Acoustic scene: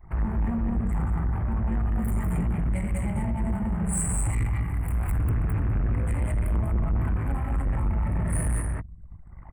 subway station